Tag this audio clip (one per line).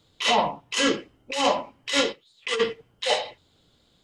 Sample
Release
Stiks
Record
Livedrums